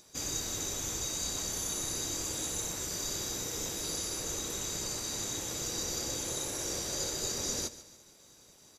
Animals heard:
unidentified bird